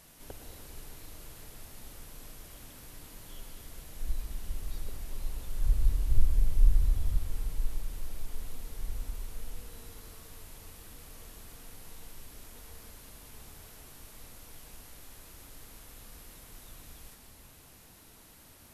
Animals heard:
Eurasian Skylark, Hawaii Amakihi, Warbling White-eye